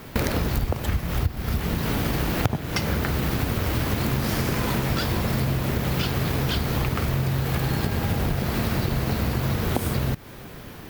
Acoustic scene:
park